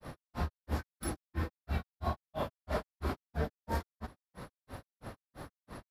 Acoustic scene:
restaurant